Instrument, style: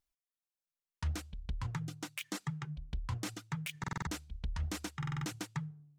drum kit, pop